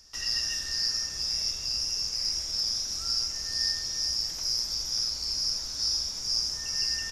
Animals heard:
Black-faced Antthrush, Gray Antbird, Little Tinamou, Thrush-like Wren, White-throated Toucan